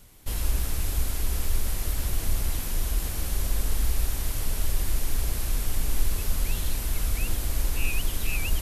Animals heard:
Chinese Hwamei